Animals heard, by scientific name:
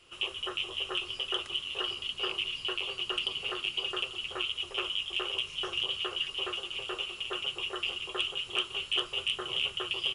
Boana faber, Dendropsophus minutus, Elachistocleis bicolor, Sphaenorhynchus surdus